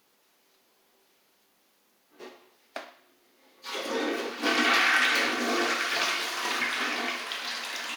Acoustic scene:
restroom